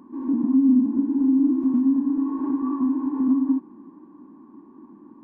This sample is part of the "Space Machine" sample pack. 2 minutes of pure ambient deep space atmosphere. Spooky boring pulsating space atmosphere.
ambient, drone, experimental, soundscape, space